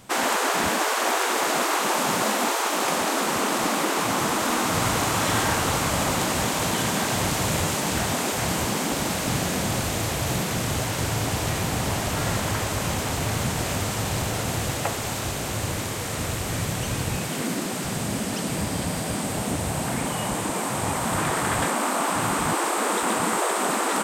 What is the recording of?
Wind Through Trees
The sound of wind blowing through trees with birds chirping in the background.
Recorded using the Zoom H6 XY module.